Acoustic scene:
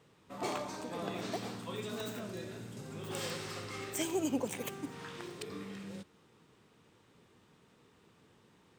cafe